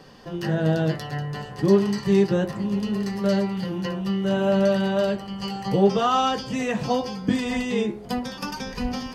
Playing the guitar 2 (authentic)
Recorded in Agadir (Morocco) with a Zoom H1.
play, music, Morocco, authentic, distance, street, Agadir, ambience, guitar, Arabic